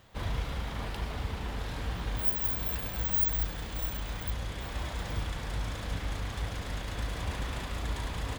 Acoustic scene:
street